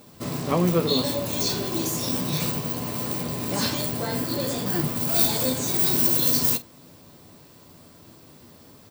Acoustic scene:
crowded indoor